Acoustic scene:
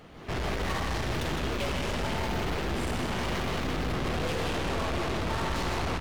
subway station